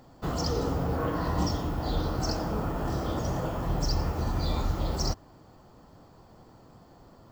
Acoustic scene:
residential area